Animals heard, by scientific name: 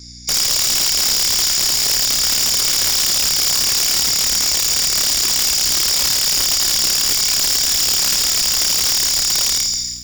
Physalaemus cuvieri